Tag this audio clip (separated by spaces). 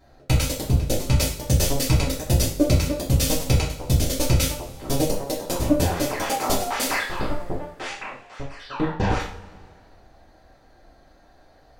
electronic bass modular synth kick beat digital techno snare synthesizer